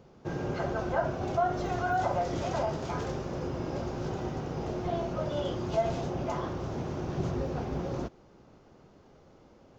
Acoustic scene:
subway